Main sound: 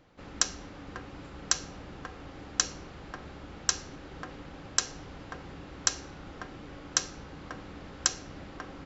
valve